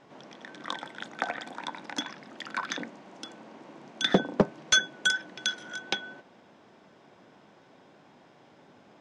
noises made while serving tea. Soundman OKM capsules into FEL preamp, iRiver H120 recorder